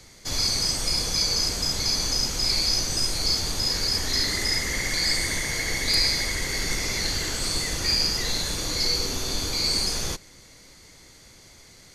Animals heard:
Buff-throated Woodcreeper, Cinnamon-throated Woodcreeper